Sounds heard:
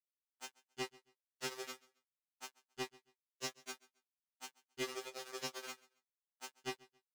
snare drum, drum, percussion, musical instrument, music